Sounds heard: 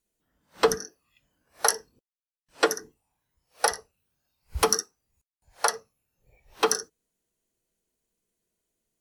clock, mechanisms